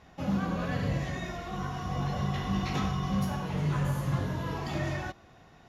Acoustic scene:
cafe